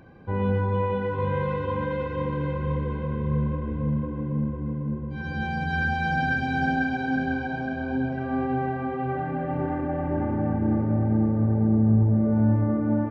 Distant zebra C
ableton, loop, zebra